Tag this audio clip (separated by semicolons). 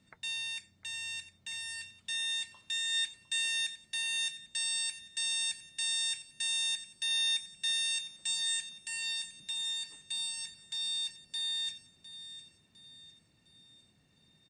ambiance; clock; field-recording